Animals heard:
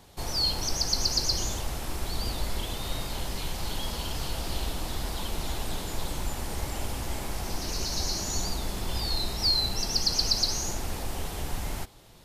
Black-throated Blue Warbler, Blackburnian Warbler, Eastern Wood pewee, Ovenbird, Red-eyed Vireo